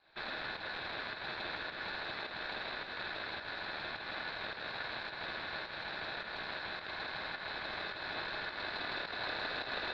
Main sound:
bus